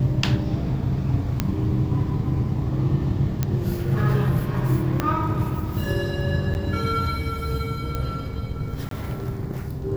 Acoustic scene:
elevator